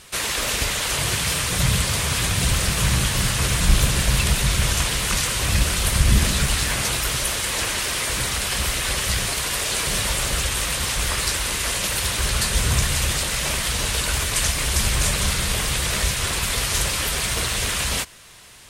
rain / light thunder, often
4:40 little cough
process of rain, goes light in end
ambience, natura, rain, thunder